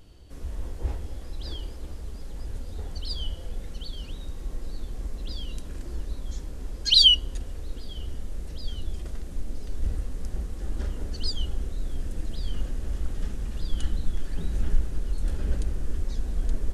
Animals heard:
Hawaii Amakihi